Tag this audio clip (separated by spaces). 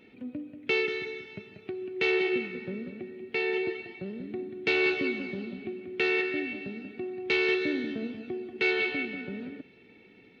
electric-guitar riff processed-guitar guitar